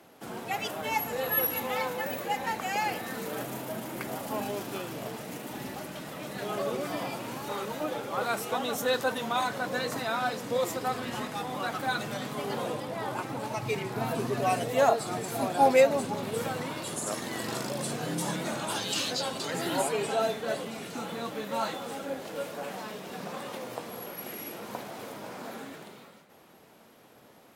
Field recording of a large marketplace in Sao Paulo, Brazil.